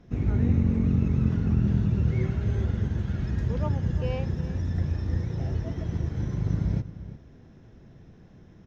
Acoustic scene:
residential area